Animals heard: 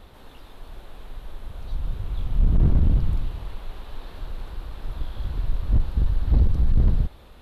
Hawaii Amakihi